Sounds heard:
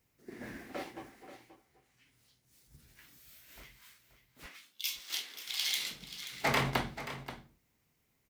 footsteps, window open close